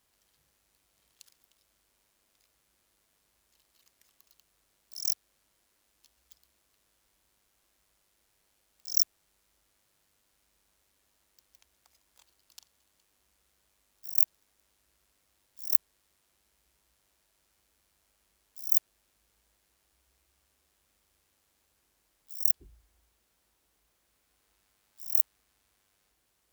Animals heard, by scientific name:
Melanogryllus desertus